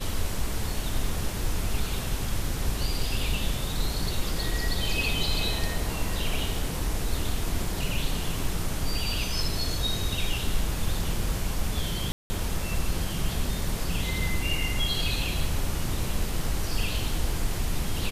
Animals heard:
Eastern Wood pewee, Hermit Thrush, Red-eyed Vireo